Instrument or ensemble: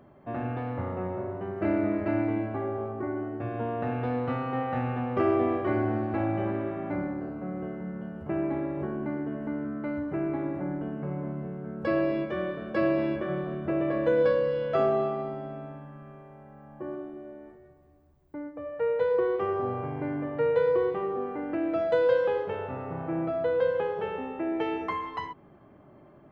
solo piano